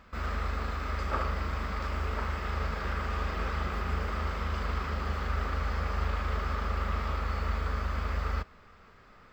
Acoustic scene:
residential area